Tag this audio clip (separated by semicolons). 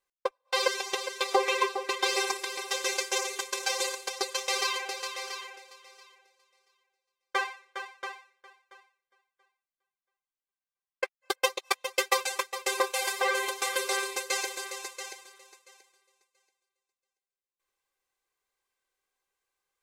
this-just-in; news; newscast; music; special-bulletin